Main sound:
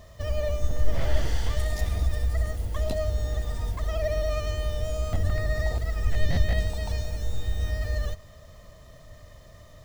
mosquito